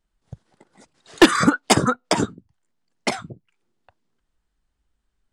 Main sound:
cough